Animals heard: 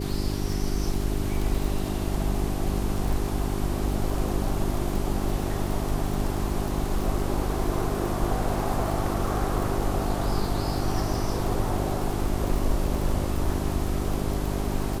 Northern Parula, Red-winged Blackbird